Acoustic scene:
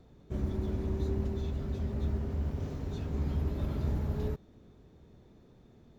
bus